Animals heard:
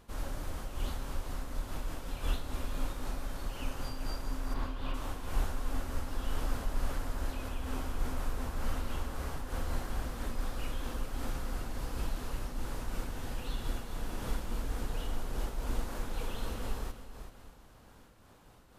Black-throated Green Warbler, Red-eyed Vireo